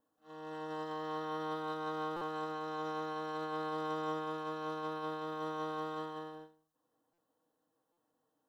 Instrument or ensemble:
viola